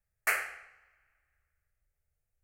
Clap at Two Church 3
Clapping in echoey spots to map the reverb. This means you can use it make your own convolution reverbs
reverb, impulse-response, reflections, room, convolution-reverb, bang, clap, spaces